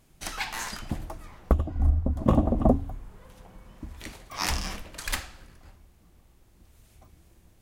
AAD Front Door Open Interior 1
This is one of our raw recordings no treatment. This is an M-S Stereo recording and can be decoded with a M-S Stereo Decoder.
House, Open, Creepy, Old, Close, Wood, Creak, Door, Squeak